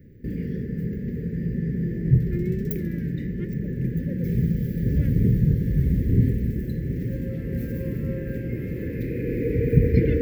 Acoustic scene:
subway